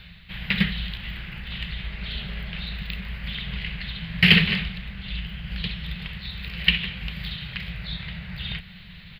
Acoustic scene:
residential area